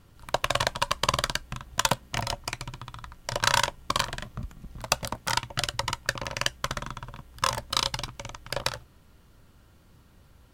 peineta y botella de plastico, cepillando botella.